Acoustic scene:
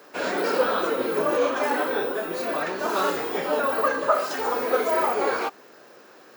crowded indoor